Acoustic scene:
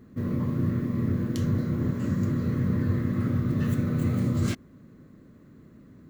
restroom